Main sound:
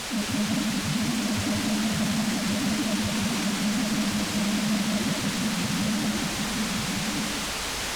valve